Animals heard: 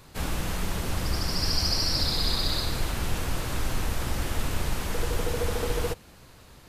Pileated Woodpecker, Pine Warbler